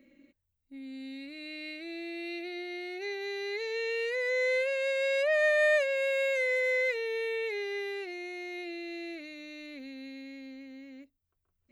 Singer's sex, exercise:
female, scales